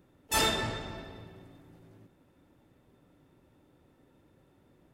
orchestra hit 2
Famous orchestra hit.
Play the sample in different keys and you hear what I mean.
80ies, classic, cmi, eighties, fairlight, hit, music, stab